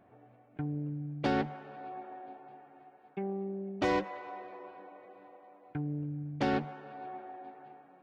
Upbeat Pop Guitar Surfy Vibe [93bpm] [D Major]
free, melodic, rock, beach, guitar, electric, upbeat, loop, pop, surf, rnb